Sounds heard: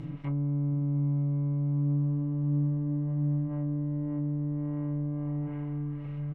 bowed string instrument, musical instrument, music